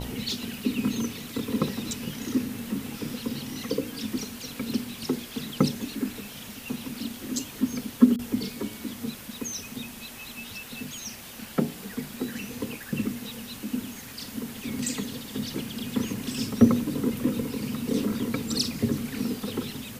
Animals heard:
Rüppell's Starling, Scarlet-chested Sunbird, Sulphur-breasted Bushshrike